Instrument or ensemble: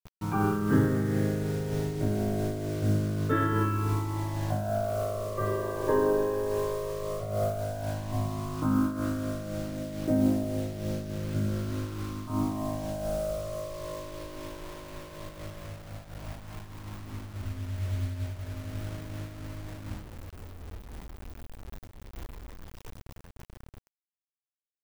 solo piano